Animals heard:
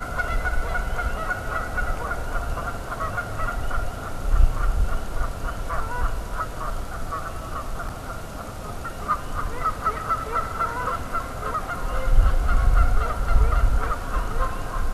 Canada Goose